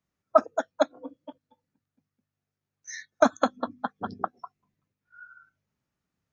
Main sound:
laughter